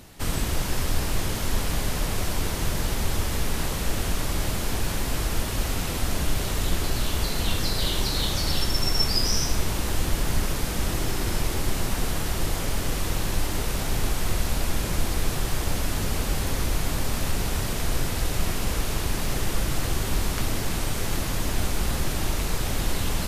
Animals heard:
Black-throated Green Warbler, Ovenbird